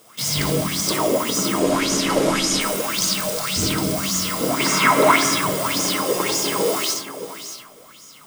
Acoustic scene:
restroom